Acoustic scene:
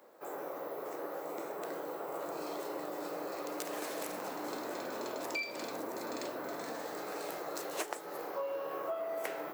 elevator